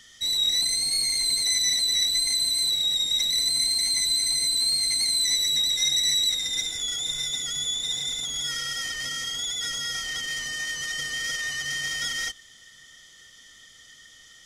Tea kettle boiling various levels of whistle
Various levels of intensity of whistle
water, steam, fire, brewing, whistle, boiling, teapot, boiling-water, tea, hot, stove, kettle, tea-kettle, boil, whistling